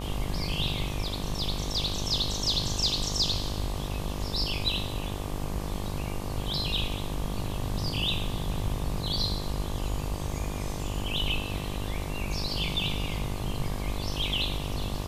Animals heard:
Blackburnian Warbler, Ovenbird, Red-eyed Vireo, Rose-breasted Grosbeak